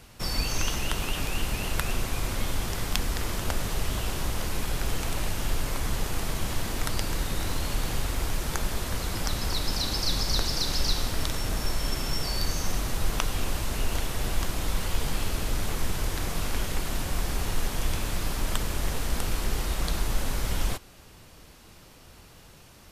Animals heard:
Black-throated Green Warbler, Eastern Wood pewee, Great Crested Flycatcher, Ovenbird